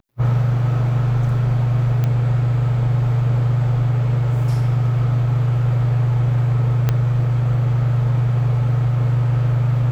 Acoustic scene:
elevator